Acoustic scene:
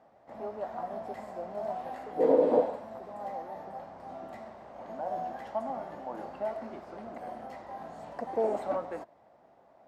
restaurant